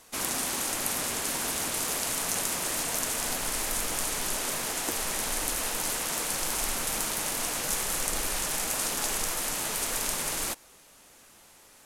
Dorf, Regen, Auto, Stark
A record on a rainy day